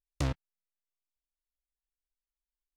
Synth Bass 008
A collection of Samples, sampled from the Nord Lead.
synth, nord, bass, lead